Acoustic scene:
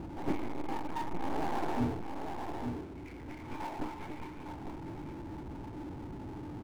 restroom